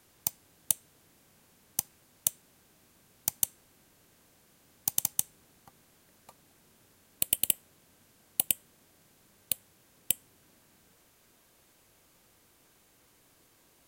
A couple of different mouse clicks and mouse wheel sounds.
Details: CSL TM137U mouse. Recorded with Zoom H4N.
Enjoy!